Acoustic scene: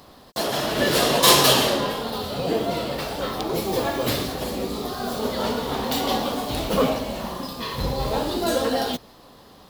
crowded indoor